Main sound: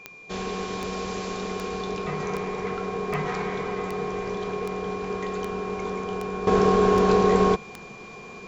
pump